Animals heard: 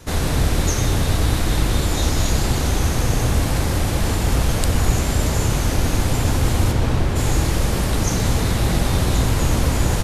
Black-capped Chickadee, Cedar Waxwing